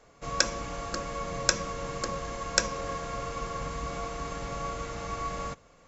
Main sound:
valve